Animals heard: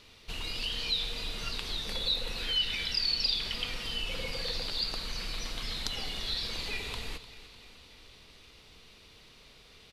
Apapane